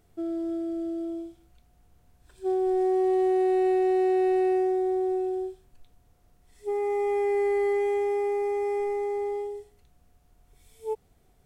Scale by Duduk - Armenian double-reed wind instrument
Recorder: Zoom H4n Sp Digital Handy Recorder
Studio NICS - UNICAMP
escala, armenia, duduk, double-reed